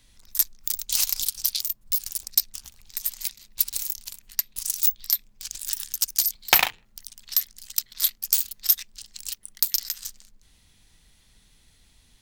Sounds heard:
coin (dropping), domestic sounds and home sounds